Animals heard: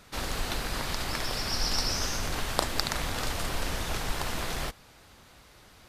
Black-throated Blue Warbler